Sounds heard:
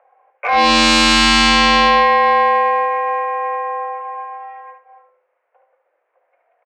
bowed string instrument, musical instrument, music